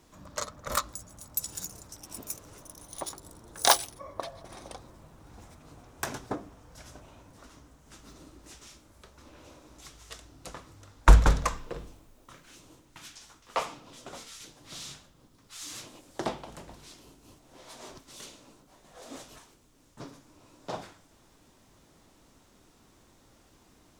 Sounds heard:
door open close, footsteps, keychain